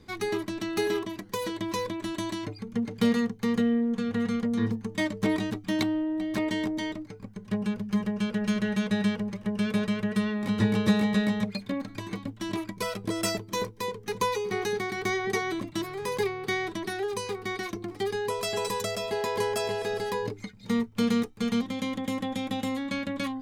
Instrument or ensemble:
acoustic guitar